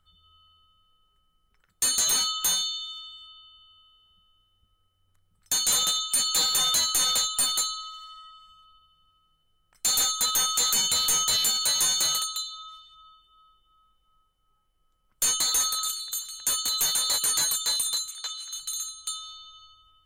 Hand Clock
Ringing of a clock
Clock, Ring, Ringing-clock